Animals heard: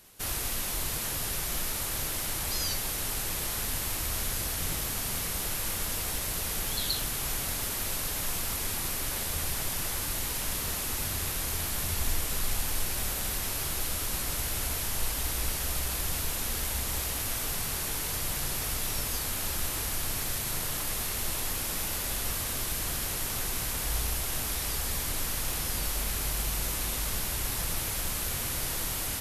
Eurasian Skylark, Hawaii Amakihi